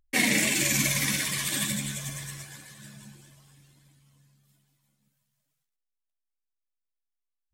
Fan Switching off edited (power down)
one edit of a fan turning off